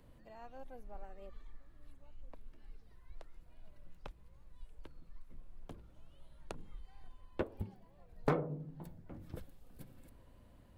Slip steps
Sonido de una persona ascendiendo por las gradas de una resbaladera
children, gradas, park, playground, resbaladera, slip